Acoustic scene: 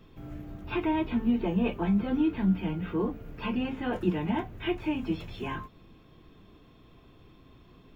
bus